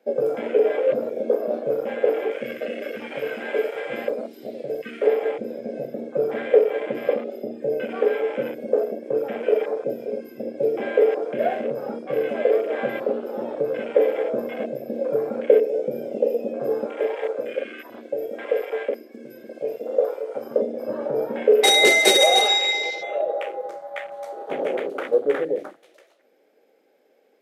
Muay Thai fighters Round 1
A Round of Muay Thai with traditional thai music.
thailand, recording, field, kickboxing